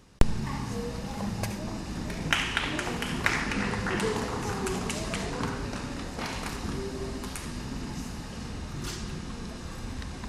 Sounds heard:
applause, human group actions